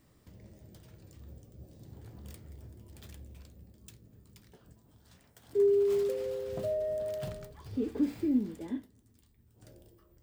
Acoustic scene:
elevator